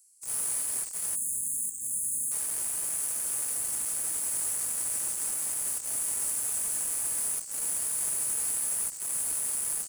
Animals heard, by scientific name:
Cicadatra atra